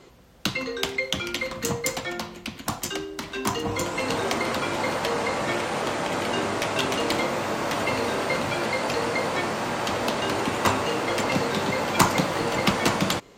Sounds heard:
keyboard typing, phone ringing, vacuum cleaner